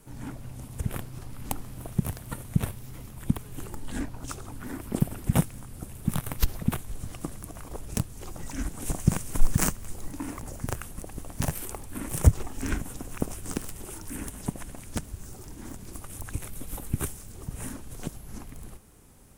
Recording of a horse grazing a grass in a field